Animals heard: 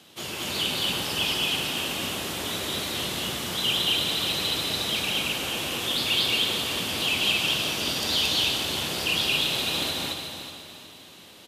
Dark-eyed Junco, Ovenbird, Red-eyed Vireo